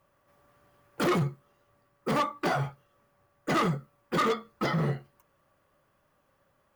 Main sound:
cough